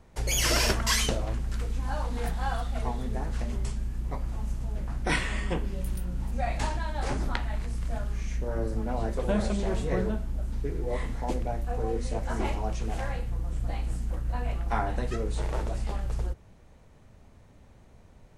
office ambience long
Sounds of a small office recorded with Olympus DS-40 with Sony ECMDS70P.
field-recording, office